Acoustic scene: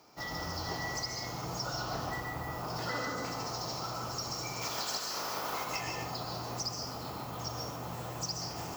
residential area